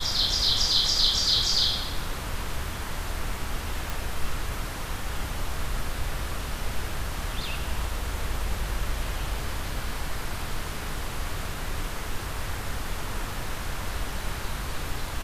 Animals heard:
Ovenbird, Red-eyed Vireo